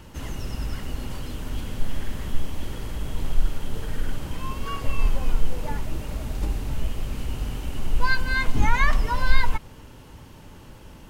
Sounding play
recording of children playing from other side of fjord, close to Molde, Norway; afternoon June 24
play,children, norway, summer_afternoon
play, children, summer, afternoon, norway